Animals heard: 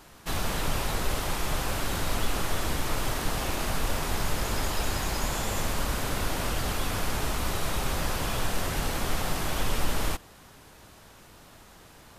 Blackburnian Warbler, Ovenbird